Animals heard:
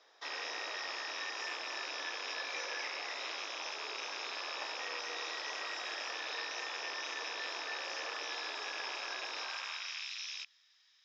Buff-throated Woodcreeper